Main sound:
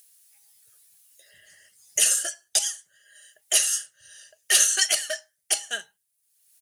cough